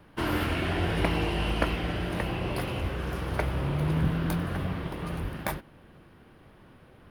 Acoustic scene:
residential area